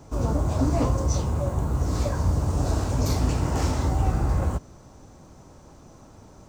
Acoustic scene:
subway